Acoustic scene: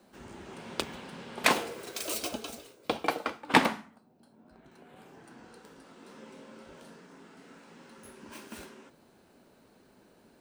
kitchen